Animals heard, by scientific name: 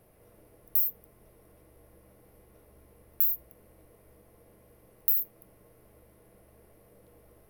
Isophya rhodopensis